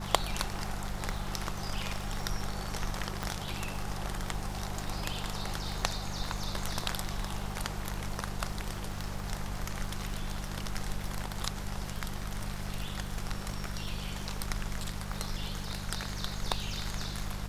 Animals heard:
Black-throated Green Warbler, Ovenbird, Red-eyed Vireo